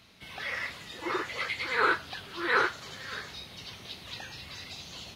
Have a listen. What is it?
Frogs croaking in a beaver creek Northern Switzerland.
Astbury, birds, Croak, croaking, field-recording, frog, frogs, marsh, nature, night, pond, swamp, toads